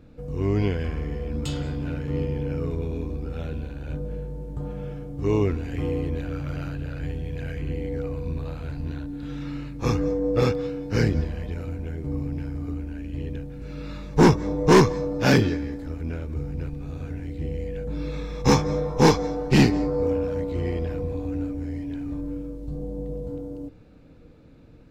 Scandinavian ancestors stole immense number of acres from Lakota tribes, which I did not know. Witkò Sung, kitipazuzu thangtanghang un ska menil.
history, Lakota, sad, tribes